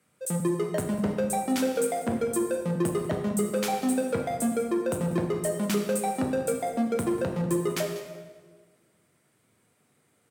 Electro-loop-102-bpm
ambient, electro, loop